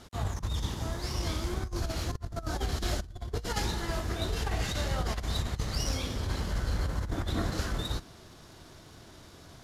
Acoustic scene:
park